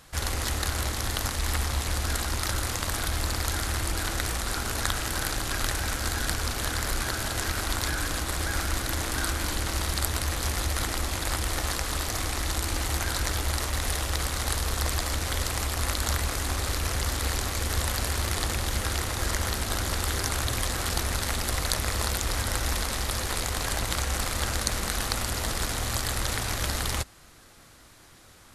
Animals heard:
American Crow